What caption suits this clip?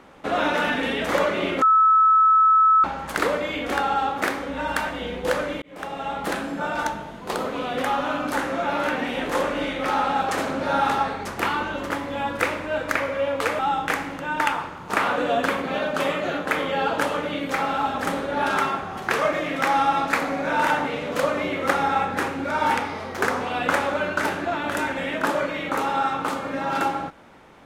hindu prayers singing ritual songs in the temple (Pūjā)
Prayers singing in Varasiddhi Vinayakar Temple, Darasuram.
ZoomH2N _ MS side
Name me if You use it:
Tamás Bohács
chant, clap, crowd, ecstasy, folklore, hindu, india, j, mantra, p, pray, prayer, religion, religious, singing, temple